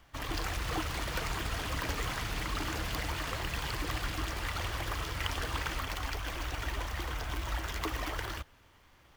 Running Stream with rocks splashing, rubbing, gravel, walking
Recorded with an iPhone SE. A soothing steady stream with some nearby pebbles being lightly tossed into the water. Some rubbing of hands & rocks, and light walking on nearby stones. Some light humming from a nearby road.
Thank you for using my sound for your project.
splash, crunch, plunk, pebbles, river, relaxing, nature, creek, soothing, walking, gentle, flow, relax, flowing, ambient, rocks, water, water-flow, stream, field-recording, babbling, brook, stones, rubbing